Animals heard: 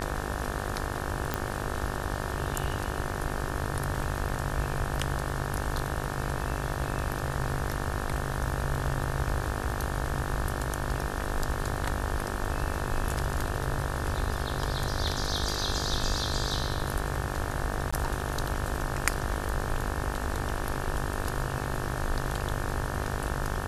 Great Crested Flycatcher, Ovenbird